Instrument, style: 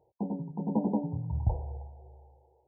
drum kit, soul